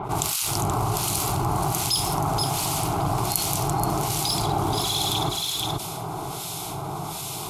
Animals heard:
Hairy Woodpecker